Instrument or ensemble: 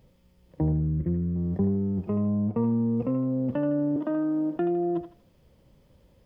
electric guitar